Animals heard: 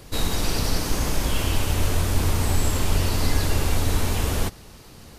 Black-throated Blue Warbler, Wood Thrush